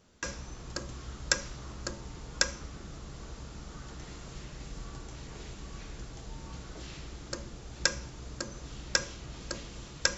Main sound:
valve